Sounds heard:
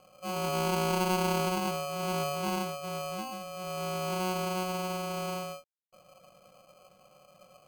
trumpet, brass instrument, musical instrument, music